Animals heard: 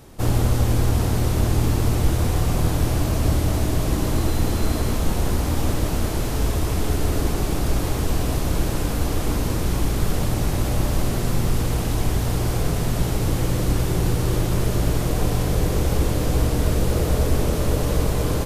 White-throated Sparrow